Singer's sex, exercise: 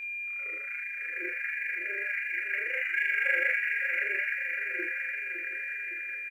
male, arpeggios